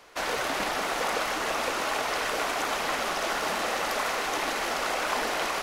Lithia Creek 06
Running water in Lithia Creek, running through Ashland, OR, USA. Recorded August 1, 2008 using a Sony PCM-D50 hand-held recorder with built-in microphones. Nice range of natural water noise, faint background traffic noise.
ambient, built-in-mic, field-recording, splash, urban, water, wikiGong